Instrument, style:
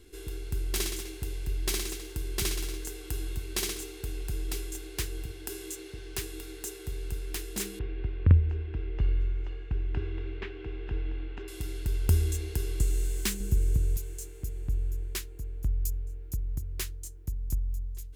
drum kit, latin